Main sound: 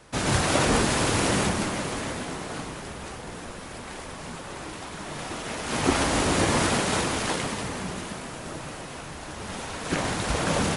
waves